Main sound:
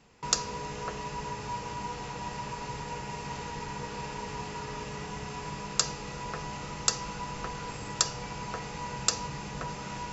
valve